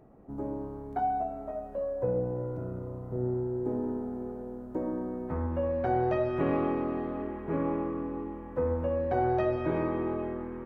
Emotional Piano Background Music
Track: 48
Title: Lost Time
Genre: Emotional Piano
Trying free kontakt library
background-music, emotional, piano